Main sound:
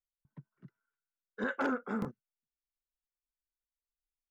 cough